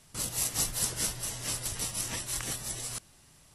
head scratch
Scratching my head with my fingernails.
natural, behavior, scratching